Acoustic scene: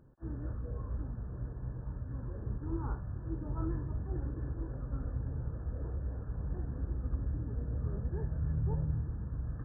park